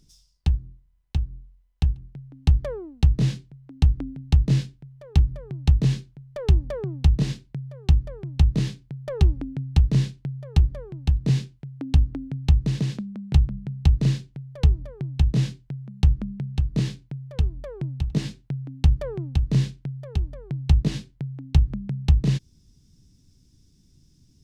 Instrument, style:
drum kit, rock